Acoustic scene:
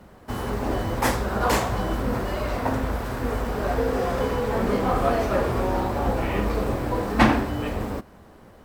cafe